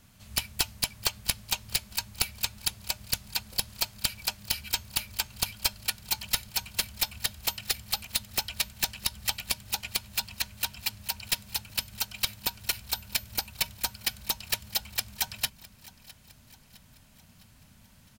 Munakello, veto, tikitys, soitto / Egg timer, wind up, ticking, ringing, a close sound (Junghans)
Mekaaninen munakello, vedetään käyntiin vieteristä, käyntiä, soitto. Lähiääni. (Junghans).
Paikka/Place: Suomi / Finland / Nummela
Aika/Date: 23.05.1992
Field-recording, Mechanical